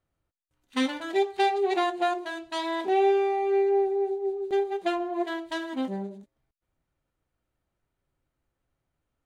Cuban Style Saxophone Loop
A few samples of a saxophone from Logic Pro X I made into one loop. Good for jazz or lo-fi.